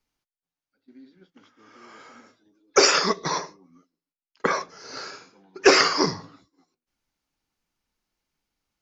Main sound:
cough